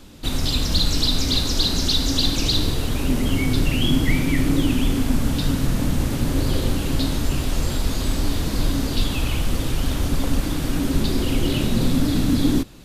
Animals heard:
Ovenbird, Red-eyed Vireo, Rose-breasted Grosbeak